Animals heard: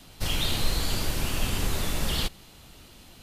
Black-throated Blue Warbler, Red-eyed Vireo